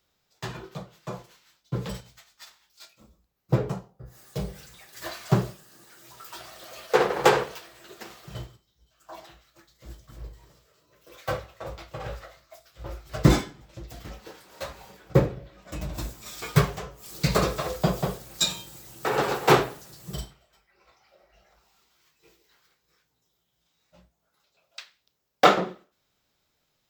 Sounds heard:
cutlery dishes, running water